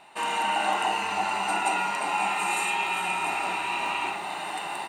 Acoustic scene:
subway